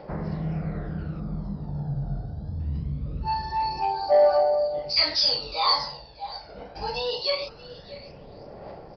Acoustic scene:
elevator